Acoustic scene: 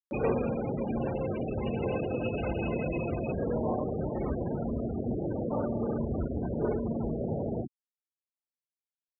subway station